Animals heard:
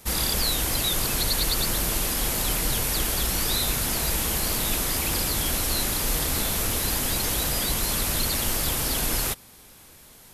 Eurasian Skylark, Hawaii Amakihi